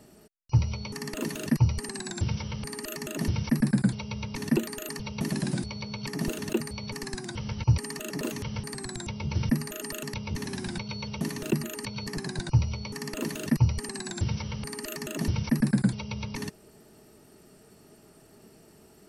cd-dvd printer sound
Broken СD/DVD printer recordered at my office. Here is the sound of internal elements of device and retractable disc slot.
Recording until pause is original sound. After pause is the same sound processed with Gross Beat plugin in FL Studio 12.
Who said that music should be pleasant?
computer, electronic, machinery, office, print, printer, scanner